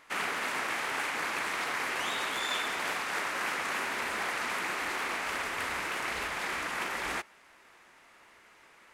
A pleased audience during a concert.